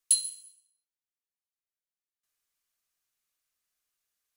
Ceramic Bell 12
bell, ceramic, chime, drum, groovy, metal, percussion, percussive, rhythm